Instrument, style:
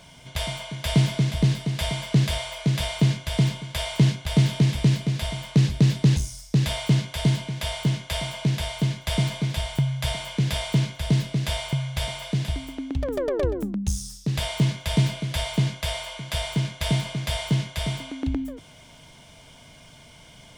drum kit, afrocuban